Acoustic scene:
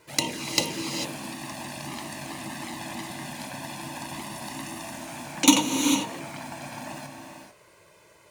kitchen